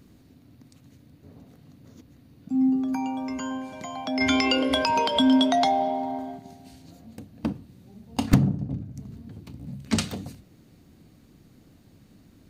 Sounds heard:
door open close, phone ringing